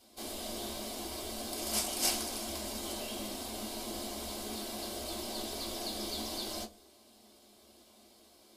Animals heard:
Ovenbird, Scarlet Tanager